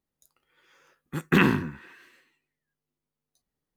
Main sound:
throat clearing